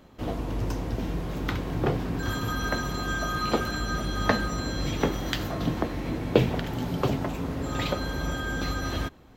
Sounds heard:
footsteps, phone ringing